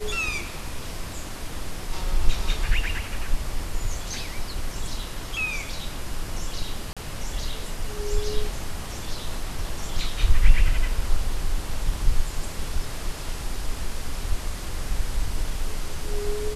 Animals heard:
Black-headed Saltator, Brown Jay, Cabanis's Wren, White-tipped Dove